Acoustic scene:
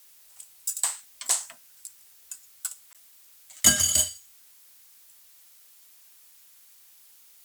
kitchen